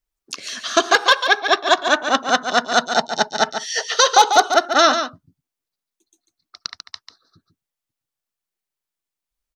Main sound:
laughter